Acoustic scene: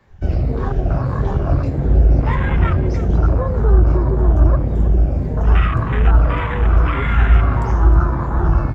park